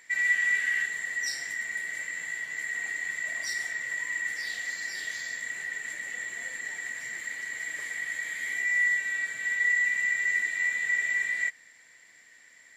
Tropical Forest Sunset Anmbient
Field-recording of a sunset in Minca, Colombia. The insect that is singing is call "las chicharras", they sing by the sunset. Record on July 2020 with Dictaphone on an iPhone 5.
SF Sounds Fiction
chicharras, Colombia, de, forest, insects, jungle, Marta, Minca, nature, Nevada, Santa, Sierra, Sunset, tropical